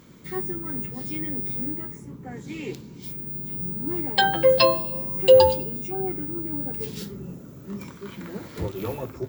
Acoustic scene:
car